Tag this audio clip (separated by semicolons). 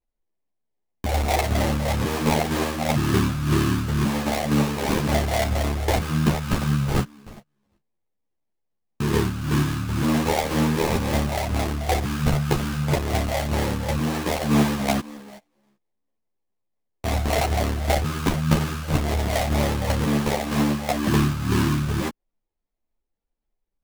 120BPM; Novakill; VST; dare-39; electronic; loop; moody; music; nitrous; synth; wierd